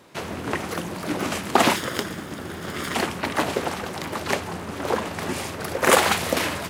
Parked Gondolas - Venice, Italy
Splashing sound of parked public gondolas on Grand Canal next to Punta della Dogana.
boat, field-recording, gondola, splash, venice, water